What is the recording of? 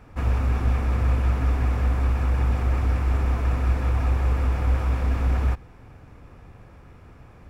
110806-whirr of recharging2
06.08.2011: seventh day of ethnographic research about truck drivers culture. second day of three-day pause. Oure in Denmark, fruit-processing plant. sound of recharging truck.
denmark, drone, engine, field-recording, noise, oure, recharging, whirr